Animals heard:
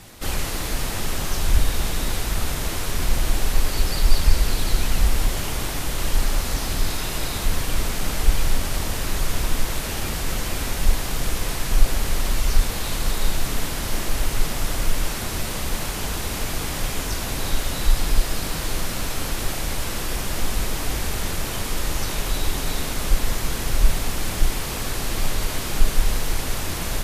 Mountain Chickadee, Yellow-rumped Warbler